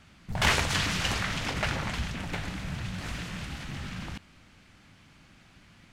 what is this
Moving a boulder
A LARGE boulder being moved inside a mine.
and
TY all for helping me to make the perfect sound.